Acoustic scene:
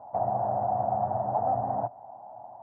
bus